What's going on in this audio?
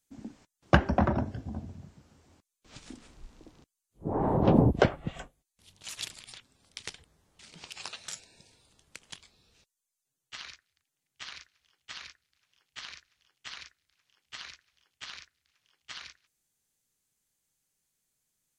About a minute of random folly I recorded for animation some projects.